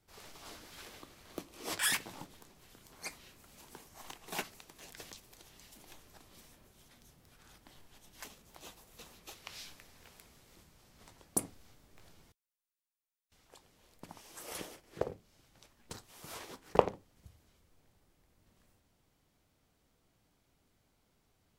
concrete 12d squeakysportshoes onoff
Putting squeaky sport shoes on/off on concrete. Recorded with a ZOOM H2 in a basement of a house, normalized with Audacity.
footstep, footsteps, step, steps